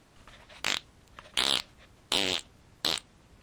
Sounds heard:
fart